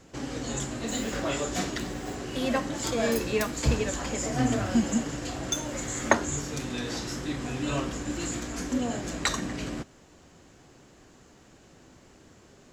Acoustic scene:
restaurant